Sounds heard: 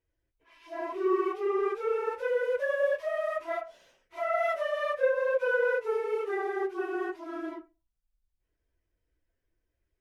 wind instrument and woodwind instrument, musical instrument, music